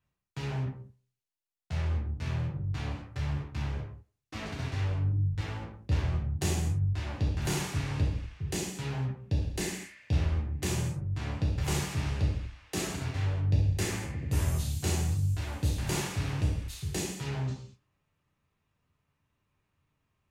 Retro Funk 20.03.2022 1714
Made with Launchpad for iOS. Intended for use in games or videos.
loops, loop, DJ, game